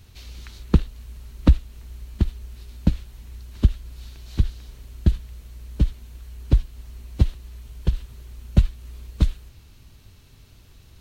Footsteps, patting
Me patting my hand on a couch cushion. Thought it sounded kinda like foot steps
couch, cushion, feet, foot, footstep, footsteps, ground, pat, patting, pillow, plod, step, steps, thud, thump, velour, walk, walking